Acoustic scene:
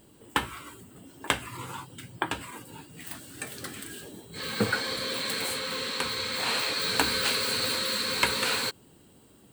kitchen